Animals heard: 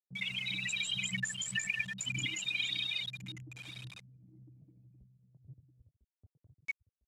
Red-cheeked Cordonbleu